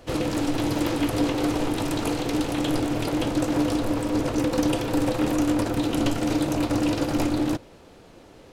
fs-RainOnGlass-4
Continuous raindrops on glass window. Recorded on Zoom H4. Light compression.
glass, field-recording, weather, rain, sample, natural